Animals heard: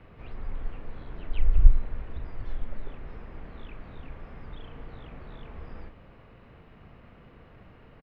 Eurasian Skylark, Hawaii Amakihi